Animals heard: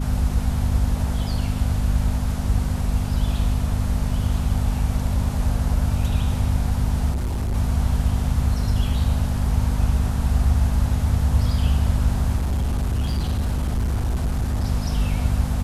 Red-eyed Vireo